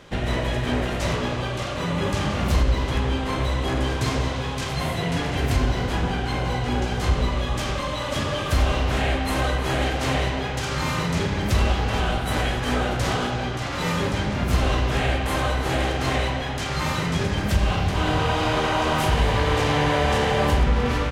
Genre: Epic Orchestra.
Track: 69/100
Sketched composition, not final.